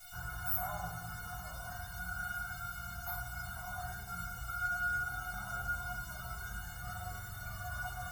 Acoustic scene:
restaurant